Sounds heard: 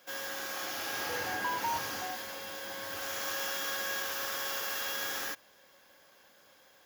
phone ringing, vacuum cleaner